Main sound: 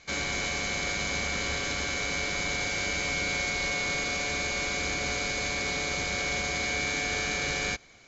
pump